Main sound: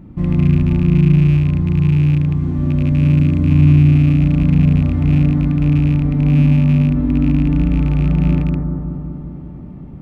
piano